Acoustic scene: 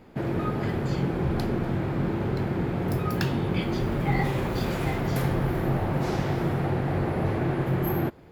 elevator